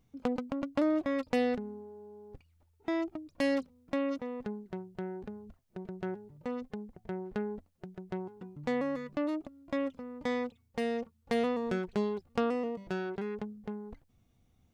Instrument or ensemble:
acoustic guitar